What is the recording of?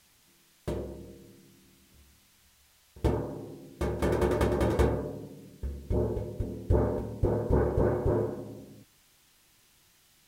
Tapping metal cake tin
Tapping a metal cake tin with finger